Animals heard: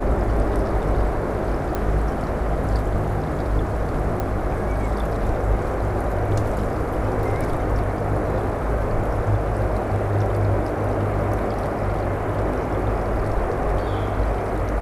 Northern Flicker